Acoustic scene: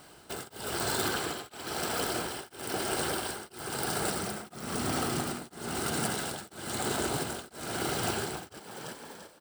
park